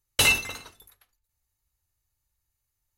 verre brisé broken glass
verre, bris